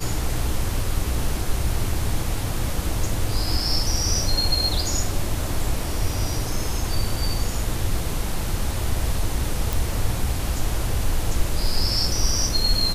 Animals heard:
Black-throated Green Warbler